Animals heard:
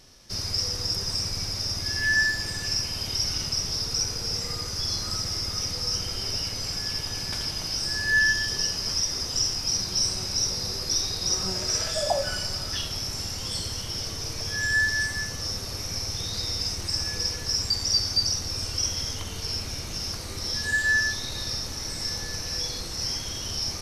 Black-billed Thrush, Black-throated Antbird, Olive Oropendola, Piratic Flycatcher, Undulated Tinamou, White-winged Becard